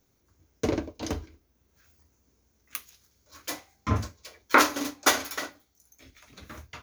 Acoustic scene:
kitchen